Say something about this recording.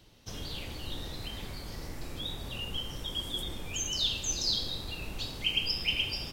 140809 FrybgWb Forest Evening R
Evening in the forest above the German town of Freyburg on Unstrut, located in the valley between a vineyard and Neuenburg Castle.
Natural sounds abound: birds singing, insects, wind in trees and creaking branches, with a very nice "forresty" reverb.
The recorder is located at the bottom of the valley, facing towards the town, which, however, is no longer audible this deep in the forest.
These are the REAR channels of a 4ch surround recording.
Recording conducted with a Zoom H2, mic's set to 120° dispersion.
4ch, ambiance, ambience, ambient, atmosphere, birds, field-recording, forest, rural, summer, surround, Unstrut, vineyard